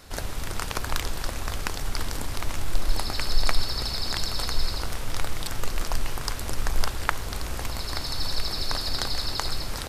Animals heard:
Dark-eyed Junco